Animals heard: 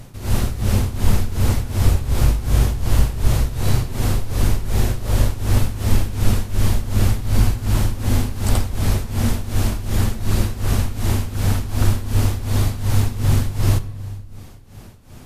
Hermit Thrush